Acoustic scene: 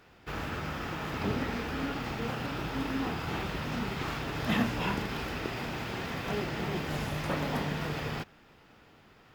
residential area